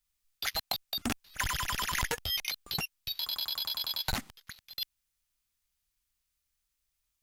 mid cymbaly 1
This is a short sample of some random blatherings from my bent Ti Math & Spell. The title is my best effort at describing the sound.
random, circuit, bent, phoneme, spell, analog